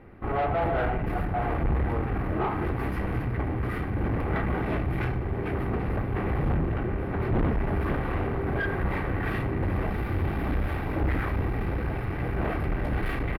Moscow suburban train Belorusskiy
A suburban train pulling into Belorusskiy station in Moscow. Zoom H1
Belorusskiy, field-recording, Moscow, suburban, train, travel